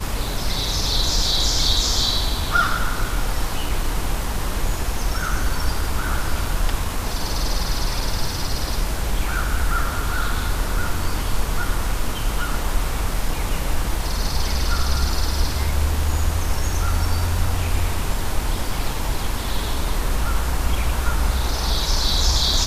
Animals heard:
American Crow, Brown Creeper, Chipping Sparrow, Ovenbird